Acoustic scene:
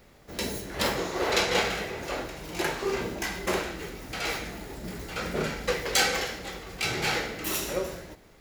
restaurant